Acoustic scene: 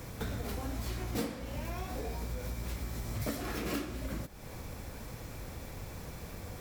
cafe